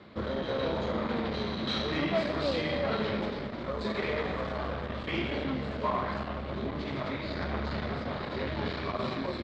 Valencia Manises airport departure 1- waiting room flight calls
In the waiting room at Valencia Airport Manises, chatter from the crowd (Spanish, Portuguese and other languages), several announcements for the flight departure of Ryanair to Porto
Then there is the descent through the corridors and stairs down to the flight runways
Recorded with binaural head-worn microphones soundman okm.